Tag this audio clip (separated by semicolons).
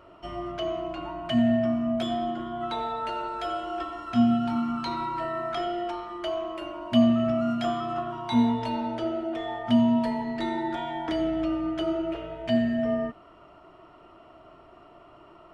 ceramics; Street; percussive; instrument; music; Indonesian; percussion; field-recording; jar